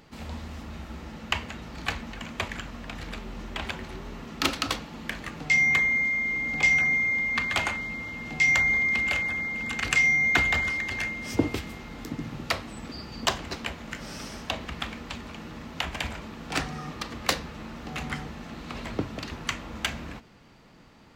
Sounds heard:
keyboard typing, phone ringing